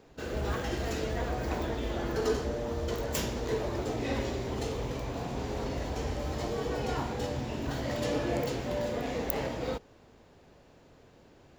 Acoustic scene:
crowded indoor